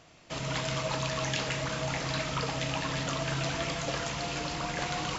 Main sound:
pump